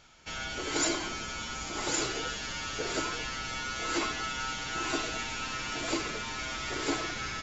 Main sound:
slide rail